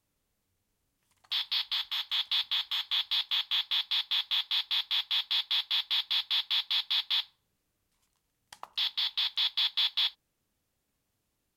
Animal Cricket Toy
beast, creature, critter, growl, horror, monster, roar, vocalization, zombie